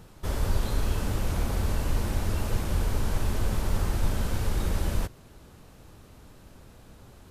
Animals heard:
Hermit Thrush